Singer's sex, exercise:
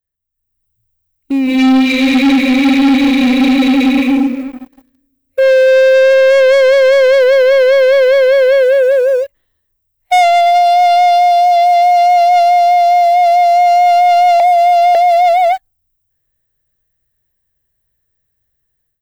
female, long tones